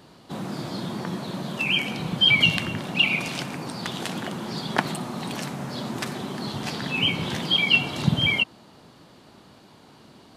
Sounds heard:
bird vocalization and bird call and bird song, bird, wild animals, animal